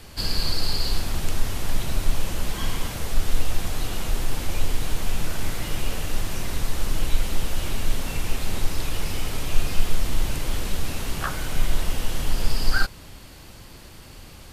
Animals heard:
American Crow, American Robin, Hooded Merganser, Pine Warbler